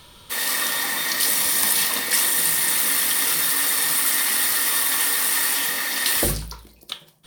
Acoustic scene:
restroom